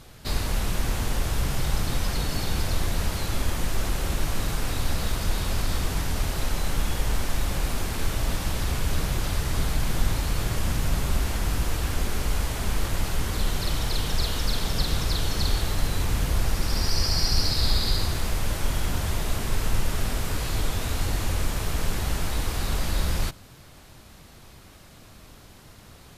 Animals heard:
Eastern Wood pewee, Ovenbird, Pine Warbler